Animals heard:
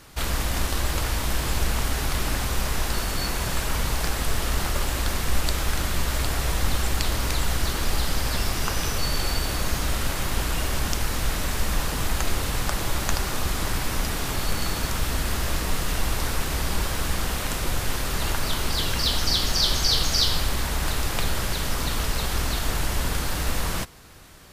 Black-throated Green Warbler, Ovenbird